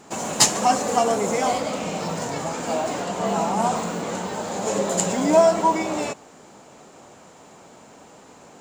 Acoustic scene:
cafe